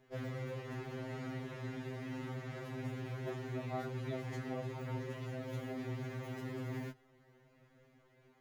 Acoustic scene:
subway